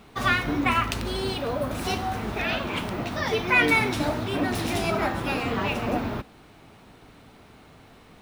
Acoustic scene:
park